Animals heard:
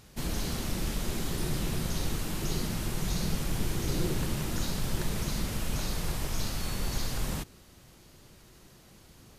Black-throated Green Warbler, Least Flycatcher